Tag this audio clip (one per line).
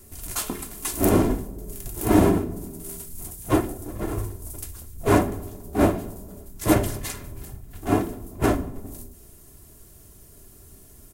can
fast
fire
flame
movement
rapid
reverb
spray